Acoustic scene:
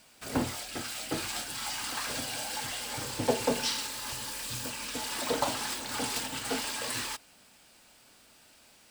kitchen